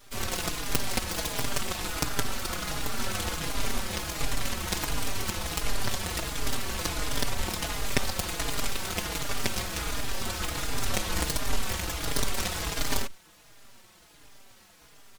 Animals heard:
American Crow